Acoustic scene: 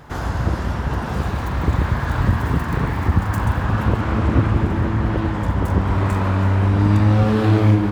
street